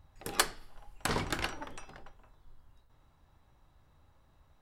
Door, Church, Close, E
Raw audio of closing a wooden church door with a large metal beam lock.
An example of how you might credit is by putting this in the description/credits:
The sound was recorded using a "H1 Zoom recorder" on 8th March 2016.